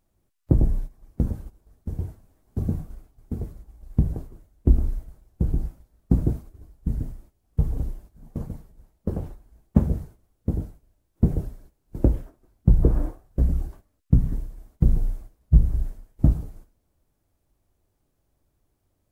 "upstairs neighbour" footsteps, recorded by walking one floor above a microphone that was pointing to the ceiling. parquet flooring on top of 35cm concrete, modern apartment.
MKH60-> ULN-2.